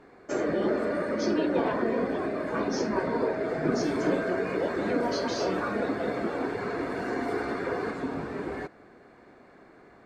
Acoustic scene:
subway